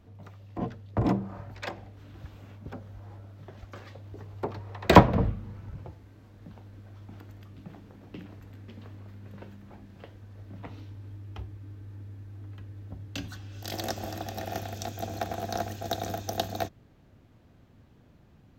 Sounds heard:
door open close, footsteps, running water